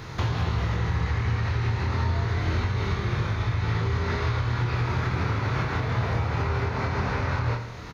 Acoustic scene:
street